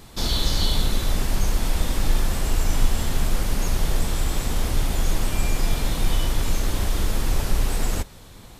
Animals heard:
Black-capped Chickadee, Hermit Thrush, Ovenbird